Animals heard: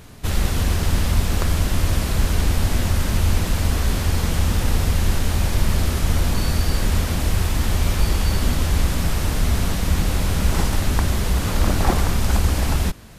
Black-throated Green Warbler